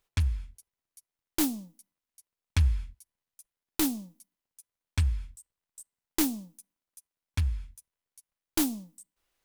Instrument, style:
drum kit, rock